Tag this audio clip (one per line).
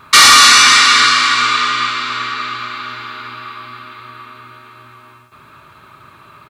china
cymbal
drum
heavy
kit
metal
octagon
rockstar
tama